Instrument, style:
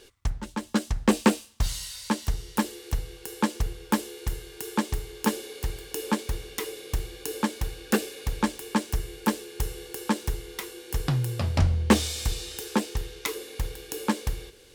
drum kit, latin